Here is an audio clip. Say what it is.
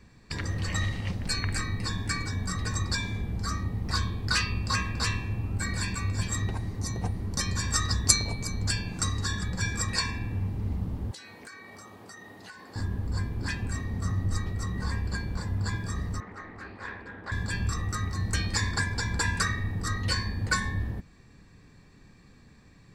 slinky sounds
The sounds were created by dragging a fork against the inner metal workings of an opened computer.
metal, slinky